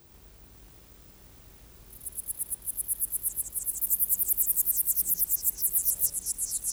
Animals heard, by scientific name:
Pholidoptera frivaldszkyi